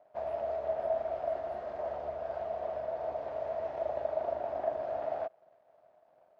Long clip of helicopter flying in, landing, and taking off again. I left a lot before and after so you can fade it in and out as much as you want. Used iZotope RX5 to remove loud bird sounds during the main portion of the helicopter sound.
helicopter, landing, take-off